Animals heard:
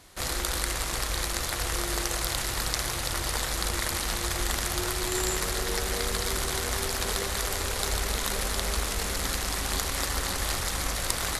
Brown Creeper